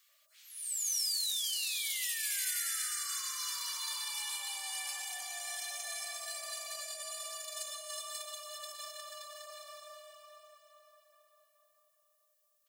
Flo fx iv
made with an access virus ti
fx, synth